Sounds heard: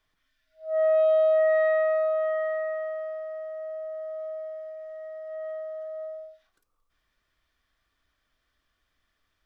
wind instrument and woodwind instrument, musical instrument, music